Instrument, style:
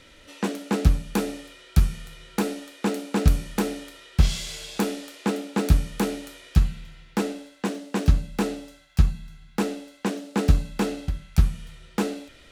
drum kit, rock